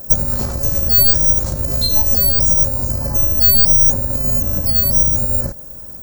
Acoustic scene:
bus